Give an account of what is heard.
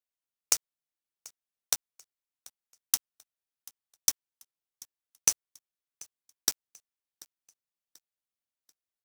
Soft clicks, kinda nice